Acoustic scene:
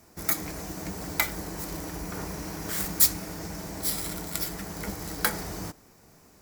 kitchen